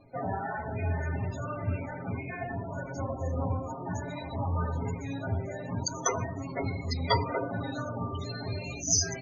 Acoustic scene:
restaurant